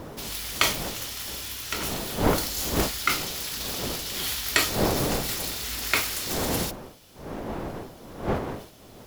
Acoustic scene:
kitchen